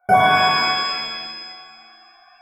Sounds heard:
acoustic guitar, guitar, plucked string instrument, musical instrument, music